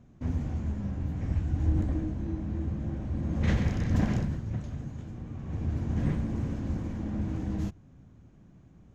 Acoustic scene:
bus